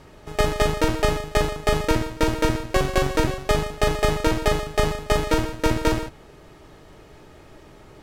melody synth techno electronic pattern
pattern, techno